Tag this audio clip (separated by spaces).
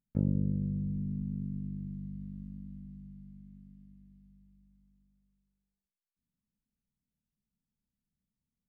bass electric guitar multisample